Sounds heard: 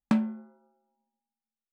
snare drum, drum, percussion, musical instrument, music